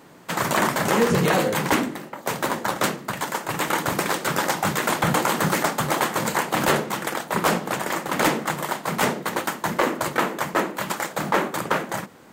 Cloggers clogging in Lincoln, Nebraska
The sound of cloggers performing in Lincoln, Nebraska on January 27, 2017.
cloggers, clogging, dance, Lincoln-Nebraska, tap-dancing